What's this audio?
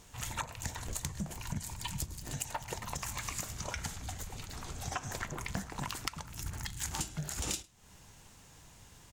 Dog Eating from Bowl
Staffordshire Bull Terrier eating minced meat from metal bowl.
Recorded with Sound Devices 722 and Sennheiser MKH20/30 in MS.
Converted to XY.